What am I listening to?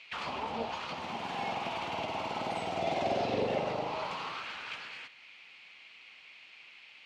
auto horn honk angry driver pass doppler India
angry, auto, doppler, driver, honk, horn, India, pass